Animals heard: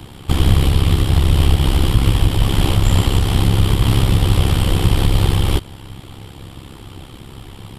Black-capped Chickadee